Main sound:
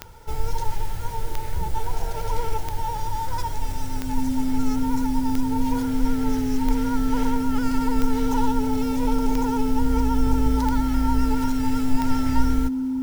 mosquito